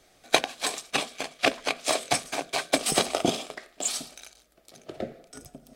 Crunching noises
The noise of someone stepping on something crunchy
crunching, crushing, smushing, squashing, squishing, stepping, stomping